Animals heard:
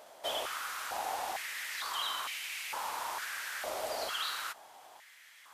Red-eyed Vireo